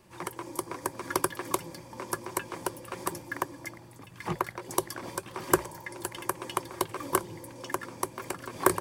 A wonderful recording symbolic of something many of us do every day -- making coffee. Recorded using my trusty Zoom H-4N recorder using its built-in stereo microphones. Recorded at 4:45 in the morning so other usual daytime house/city noises are not here.
morning-coffee, coffee, coffee-pot, water, gurgling